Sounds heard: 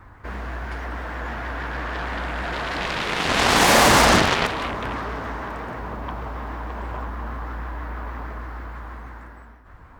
car passing by, car, motor vehicle (road), vehicle